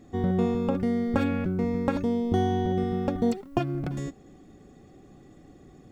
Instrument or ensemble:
acoustic guitar